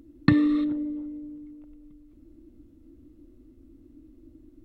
96kElectricKalimba - K4clean
Tones from a small electric kalimba (thumb-piano) played with healthy distortion through a miniature amplifier.